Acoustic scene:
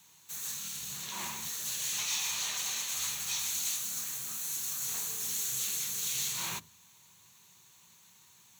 restroom